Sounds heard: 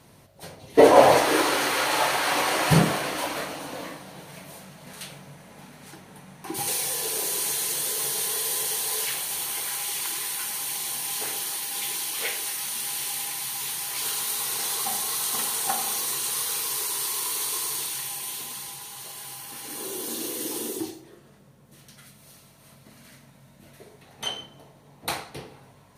door open close, running water, toilet flushing